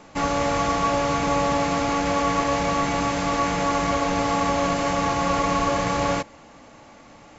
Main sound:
fan